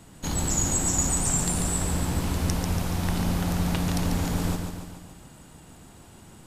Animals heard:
Blackburnian Warbler, Ovenbird